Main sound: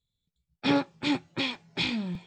throat clearing